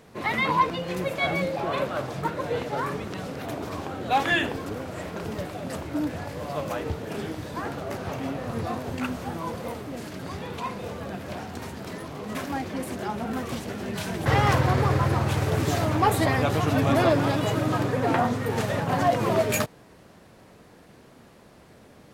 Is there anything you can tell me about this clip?
Souks Marrakesch 1
Atmosphere walking through she "Souks", the biggest market on the african kontinent.
Marokko, Marrakech, africa